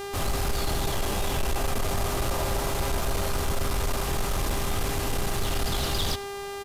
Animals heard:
Eastern Wood pewee, Ovenbird, Veery